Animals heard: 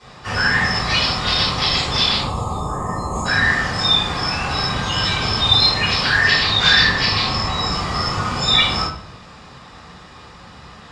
Gray-backed Camaroptera